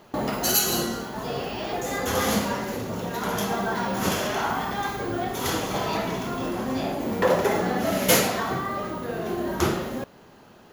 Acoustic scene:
cafe